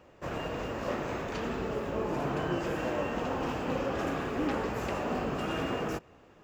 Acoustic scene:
crowded indoor